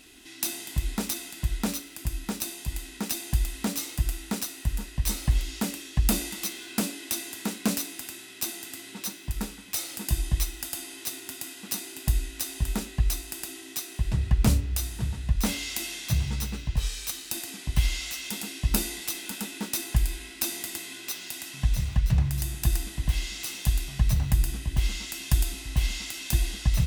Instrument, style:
drum kit, jazz